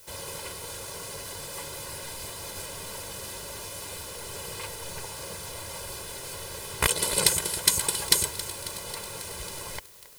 Microchip Sorting Testing
Automated testing and sorting of microchips. Recorded with Tascam DR-40, internal mics.
factory, microchips, sorting